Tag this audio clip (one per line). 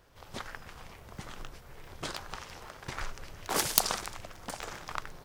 footsteps
walk
foot
step
walking
ground
forest
feet
steps